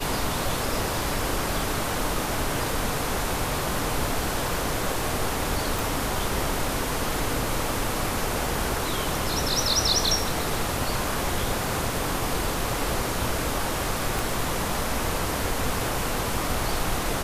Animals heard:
Dusky Flycatcher, Fox Sparrow, MacGillivray's Warbler